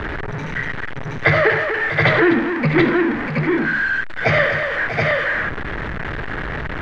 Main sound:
cough